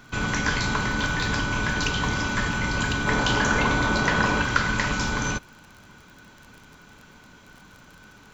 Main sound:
pump